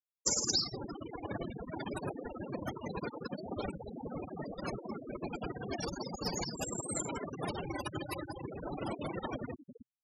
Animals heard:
Blackburnian Warbler, Northern Parula